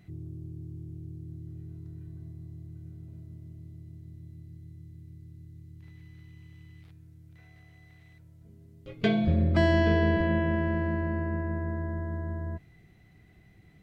prepared-guitar
Some improvised, prepared guitar
improv, improvisation, guitar, Prepared